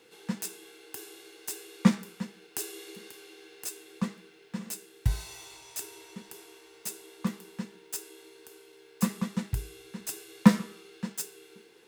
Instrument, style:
drum kit, jazz